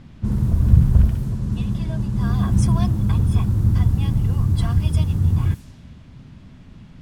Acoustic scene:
car